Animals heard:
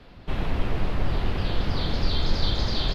Ovenbird, Red-eyed Vireo